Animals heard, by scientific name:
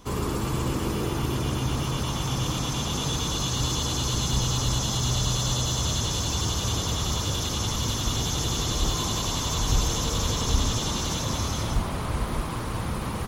Neotibicen tibicen